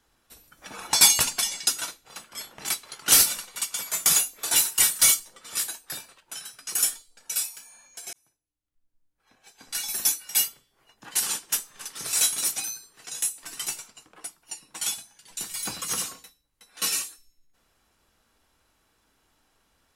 Tool Box
Metal sounds from searching tools in a toolbox. Recorded with Zoom H4N.